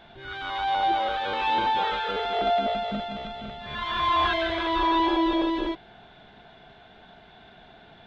MOV. solo cuc
Wah-Wah guitar solo edited by Logic 6 with phasers, delays, distortion, flangers, noise filters and some chorus.
noise, electronic